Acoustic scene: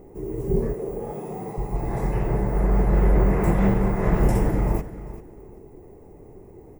elevator